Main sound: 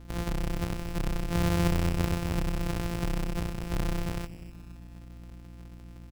singing